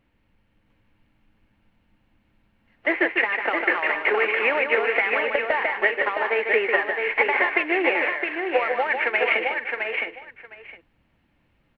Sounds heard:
telephone, alarm